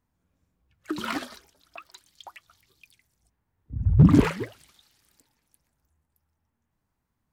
Air bubbles underwater, recorded from surface, gurgle, released from a hollow pot
Some small device with hollow space, put underwater and releasing the air. Bubbles recorded from above the water. Close. Gurgle.